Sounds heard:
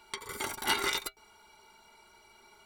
dishes and pots and pans, glass, domestic sounds and home sounds